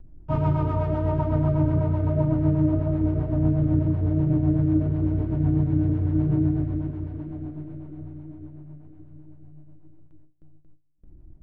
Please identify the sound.
A human voice over a deep rumbling string chord. A low boom - part of my Strange and Sci-fi pack which aims to provide sounds for use as backgrounds to music, film, animation, or even games.
ambience, atmosphere, blast, boom, city, dark, drum, electro, music, percussion, processed, rumble, sci-fi, space, synth